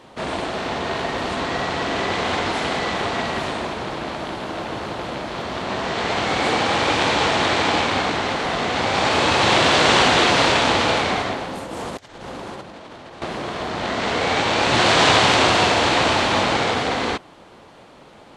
Storm Caught in Lift Shaft
This is a field recording of a storm howling inside the lift shaft of a five storey building.